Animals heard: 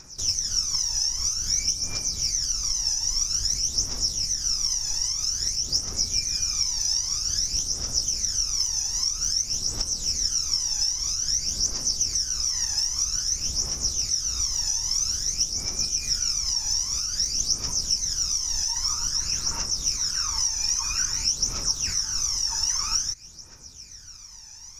Dusky-capped Flycatcher, Fasciated Antshrike, Gray Antwren, Piratic Flycatcher, Thrush-like Wren, unidentified bird